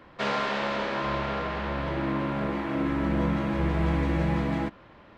Cyberpunk trailer music part of a series of concept track series called "bad sector"